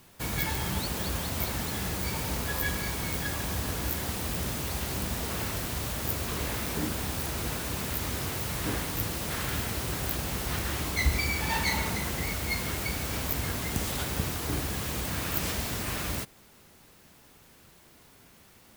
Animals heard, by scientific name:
Phaneroptera nana